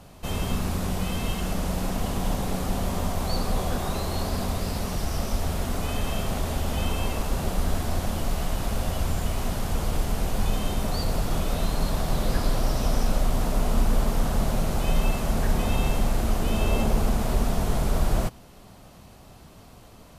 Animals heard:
Eastern Wood pewee, Northern Parula, Red-breasted Nuthatch